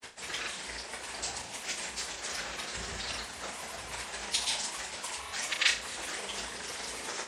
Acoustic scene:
restroom